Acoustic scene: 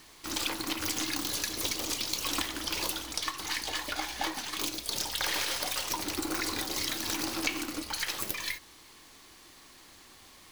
kitchen